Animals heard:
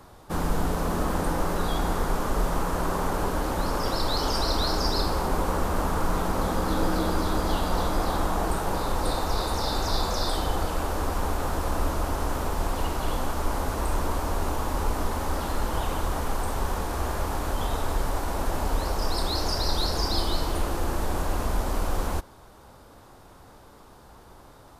Blue-headed Vireo, Common Yellowthroat, Ovenbird